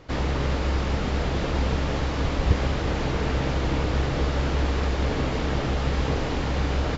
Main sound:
fan